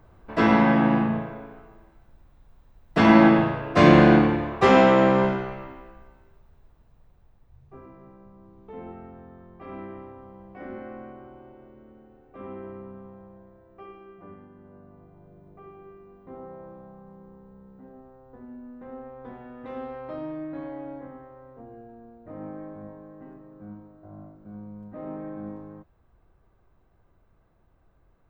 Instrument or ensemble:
solo piano